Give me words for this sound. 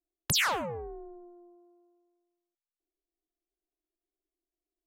Retro Laser Gun